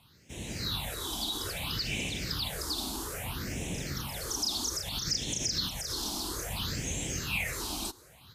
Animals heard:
Black-and-white Warbler, Ovenbird, Red-eyed Vireo, Veery